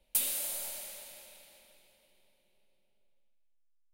HiHatOpen FromCoinSplatPlusAbox
This was for a dare, not expected to be useful (see Dare-48 in the forums). The recorded sound here was a handful of coins -- carefully reverberated and enveloped. The mixed sound was a hi-hat sound I created in Analog Box 2. A lot of editing was done in Cool Edit Pro. Recording was done with Zoom H4n.